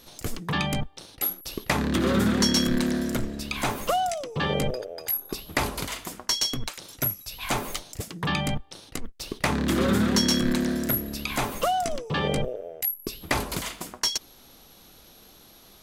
Human funk 2
The sounds in this loop are not edited, only volume and/or length, so you hear the raw sounds. I cannot credit all the people who made the sounds because there are just to much sounds used. 124BPM enjoy ;)
weird, strange, human, loop, groove